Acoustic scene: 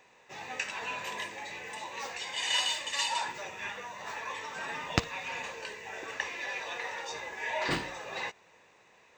restaurant